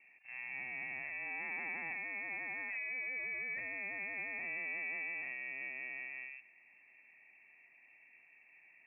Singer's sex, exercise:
male, arpeggios